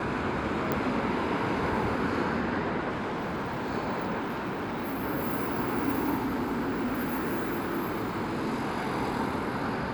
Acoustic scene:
street